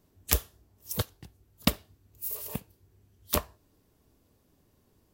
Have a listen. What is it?
Sliding Placing Putting Down Playing Card Cards
Sliding and placing playing cards (paper-based) on a smooth wooden surface.
casino, gambling, game, shuffling